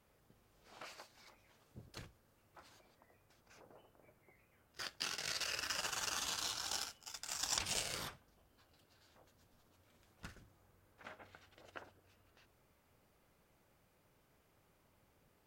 Tearing book pages: The sound of someone hastily tearing paper as well as sometimes tearing it more slowly, ripping sounds, abrupt and noisy sounds. This sound consists of several one shot variations in one take. This sound was recorded with a ZOOM H6 recorder and a RODE NTG-2 Shotgun mic. Post-processing was added in the form of a compressor in order to attenuate some of the sound's transients that caused clipping, while still keeping the rest of the sound's levels audible and vibrant. This sound was recorded by someone both hastily and slowly tearing sheets of paper into several smaller divisions. The smaller divisions would sometimes be placed over each other and then ripped in order to make the sound carry more impact, all while being recorded with a shotgun mic.